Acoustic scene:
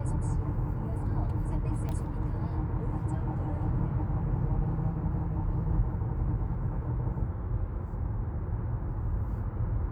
car